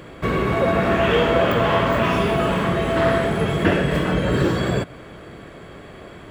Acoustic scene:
subway station